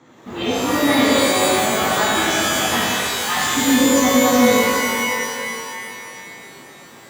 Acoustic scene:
bus